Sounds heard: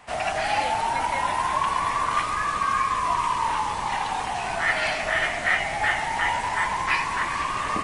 bird, fowl, wild animals, animal, livestock and farm animals and working animals